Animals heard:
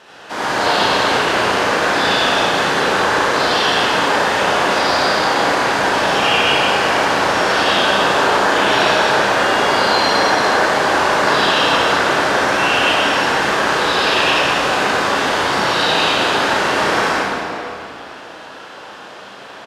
Broad-winged Hawk, Ovenbird, Red-eyed Vireo